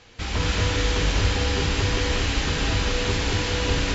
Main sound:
slide rail